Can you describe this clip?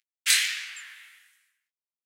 A single gunshot, made in LMMS (adding FX).
firing, shoot, attack, bullet, warfare, live-fire, fire, war, military, fps, pistol, shooting, shooter, shot, reload, rifle, weapon, army, gunshot, projectile, sniper, gun, soldier